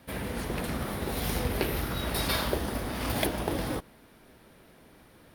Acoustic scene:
subway station